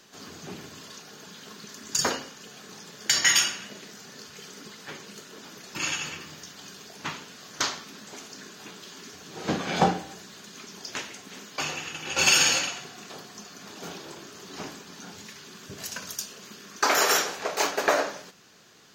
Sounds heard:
cutlery dishes, footsteps, running water, wardrobe drawer open close